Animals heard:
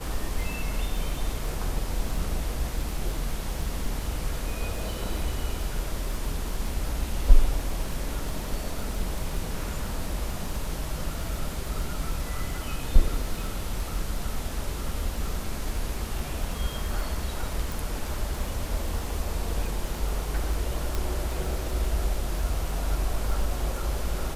American Crow, Hermit Thrush